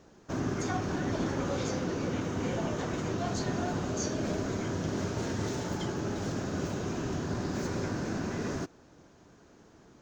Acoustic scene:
subway